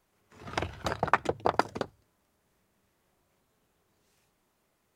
Sorting Stones
A stereo field recording of sorting a pile of building stones to facing stone and fillers. Alternative title "Crap pile of stones". Rode NT-4 > FEL battery pre-amp > Zoom H2 line-in.